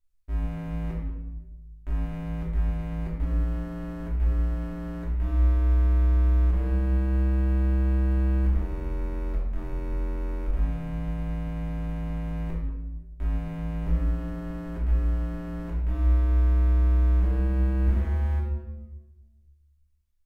Target Lock 90 bpm Beep
A target lock beep (in my mind similar to the beeps heard in the Death Star strategy session in Star Wars) playing at 90 BPM.
Weapon, Sci-Fi, HUD, Action, Laser, Lock, Target